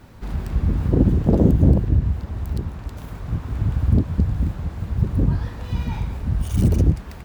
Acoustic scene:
residential area